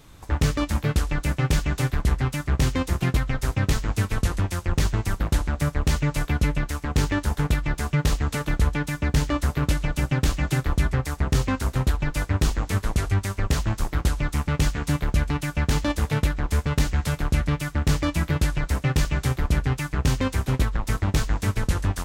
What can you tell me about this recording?
Minibrute + PO-20 Arcade + Misc Drum Samples
110 BPM
Key of Dm